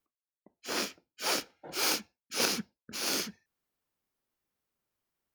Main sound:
sniff